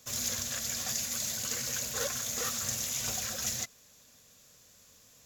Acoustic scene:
kitchen